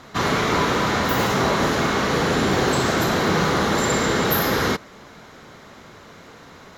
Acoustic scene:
subway station